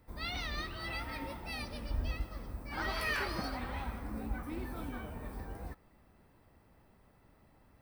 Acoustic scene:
park